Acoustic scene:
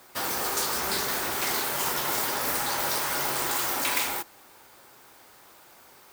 restroom